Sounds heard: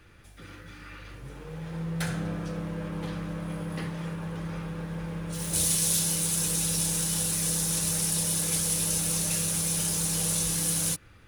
microwave, running water